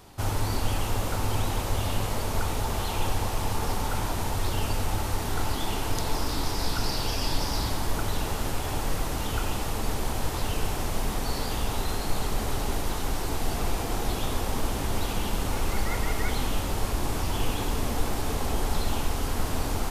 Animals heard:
Eastern Wood pewee, Ovenbird, Red-eyed Vireo, White-breasted Nuthatch